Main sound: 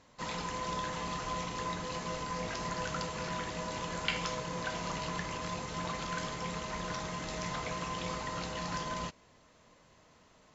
pump